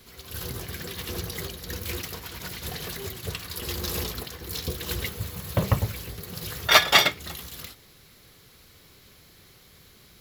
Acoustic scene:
kitchen